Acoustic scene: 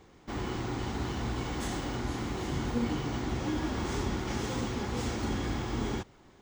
cafe